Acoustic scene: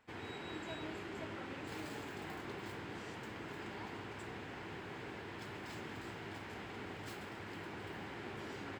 subway station